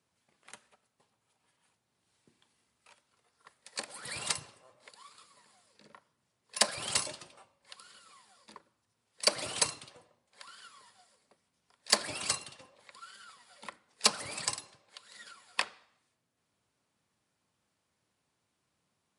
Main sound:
lawn mower